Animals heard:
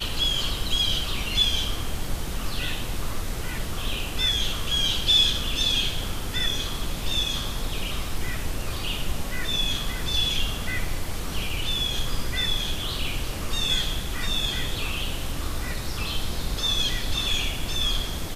American Crow, Blue Jay, Red-eyed Vireo